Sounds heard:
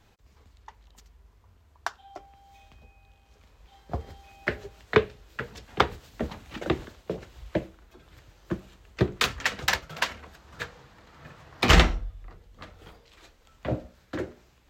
bell ringing, door open close, footsteps